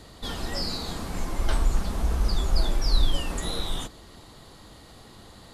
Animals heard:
Rufous-collared Sparrow